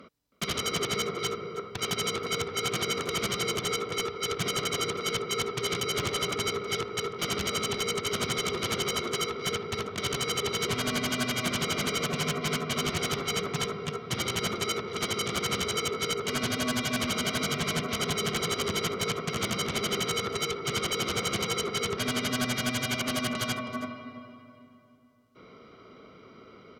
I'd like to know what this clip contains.
Glitchy Guitar
Synth-Like Sound made with guitar pedals, recorded with Cubase.
Maybe needs some time adjustment to make a cool Synth Line
Synth, Echo, Electric, Glitch